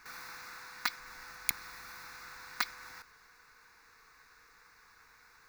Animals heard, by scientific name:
Leptophyes punctatissima